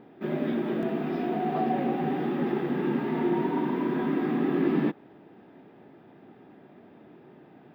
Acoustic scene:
subway